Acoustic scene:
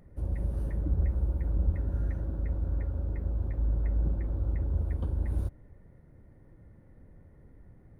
car